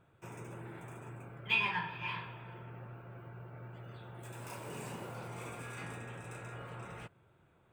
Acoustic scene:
elevator